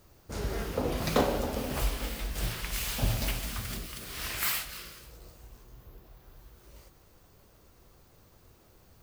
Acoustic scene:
elevator